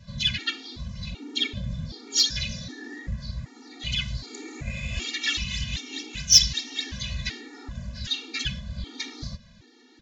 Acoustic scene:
park